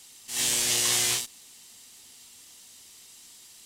Power up sound created for a component of a game constructed in the IDGA 48 hour game making competition.